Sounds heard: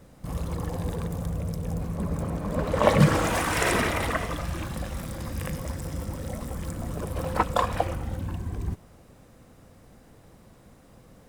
trickle and dribble, waves and surf, splash and splatter, liquid, pour, ocean, water